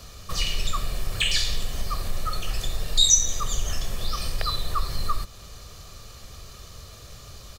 Lake King William Ambience
Morning ambience beside Lake King Willam, Tasmania: Grey Shrike-thrush, raven, wind increasing at 0.30, occasional rain drops. Recorded at 11.30 am, 27 Feb 2014 with Marantz PMD661, using a Rode NT55.
Lake-King-William, Tasmania